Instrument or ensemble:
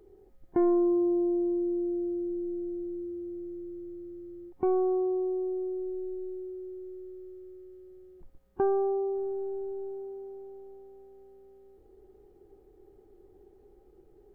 electric guitar